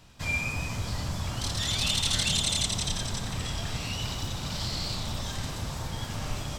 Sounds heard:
bird, wild animals, animal